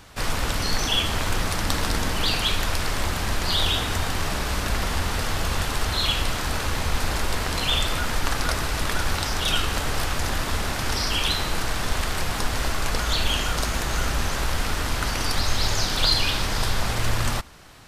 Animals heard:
American Crow, Black-and-white Warbler, Chestnut-sided Warbler, Red-eyed Vireo